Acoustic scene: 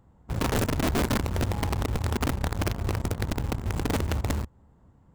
car